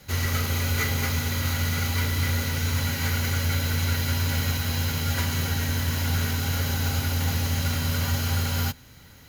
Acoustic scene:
restroom